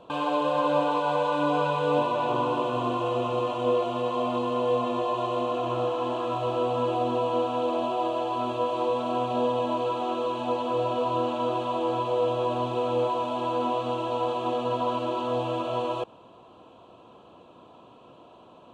voices cine
these vocals is apart of the other epic music. they sound really beautiful solo